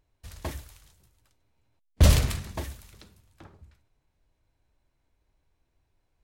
door wood old heavy kick open good impact 1 with rattle 1 without
door, heavy, impact, kick, old, open, rattle, wood